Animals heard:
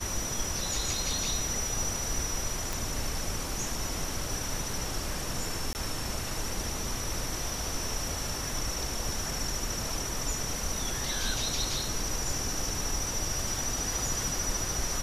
Cinnamon Bracken-Warbler